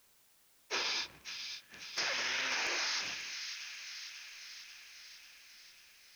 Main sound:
sniff